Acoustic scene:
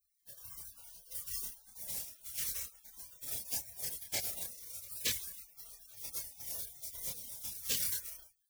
kitchen